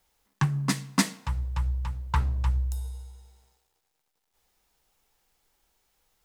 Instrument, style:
drum kit, soul